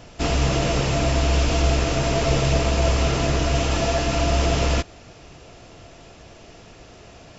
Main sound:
fan